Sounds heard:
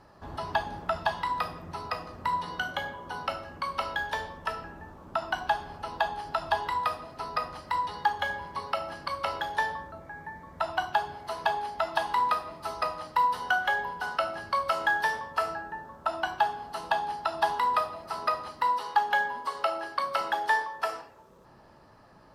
phone ringing